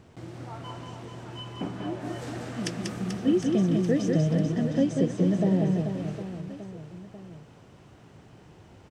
grocery store ambience 1
General grocery store ambience.
cash-register, grocery-store, receipt-printer-sound